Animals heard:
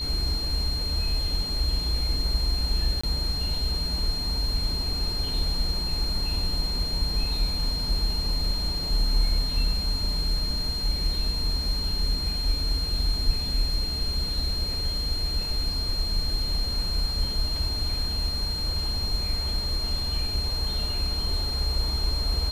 Red-eyed Vireo